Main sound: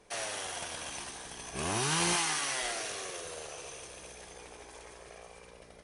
chainsaw